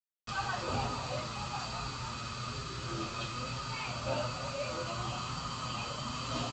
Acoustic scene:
kitchen